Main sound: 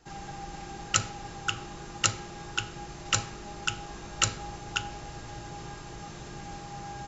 valve